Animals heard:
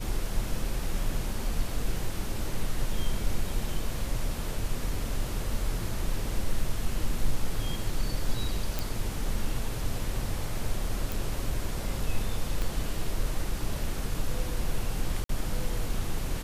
Black-and-white Warbler, Hermit Thrush, Mourning Dove, Ovenbird